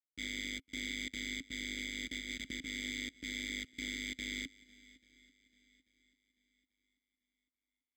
raf ritme 2
inspired by ryoji ikeda, ive recorded the sounding of me touching with my fingers and licking the minijac of a cable connected to the line-in entry of my pc. basically different ffffffff, trrrrrrr, and glllllll with a minimal- noisy sound...